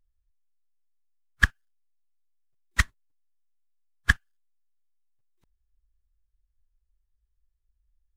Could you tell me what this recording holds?
Sonido de la fricción del aire al mover un tubo delgado contra el aire
fricci, n, Tubo, viento